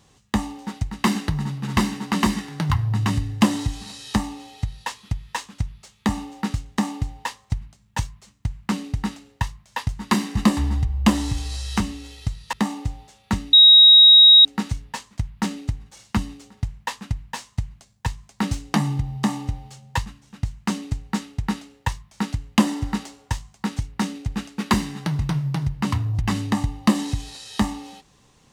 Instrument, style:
drum kit, reggae